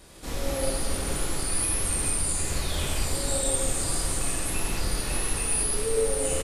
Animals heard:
Chestnut-capped Brushfinch, unidentified bird